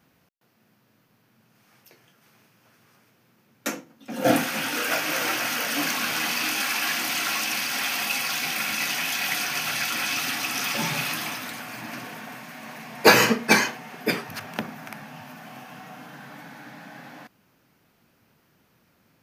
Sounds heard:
toilet flushing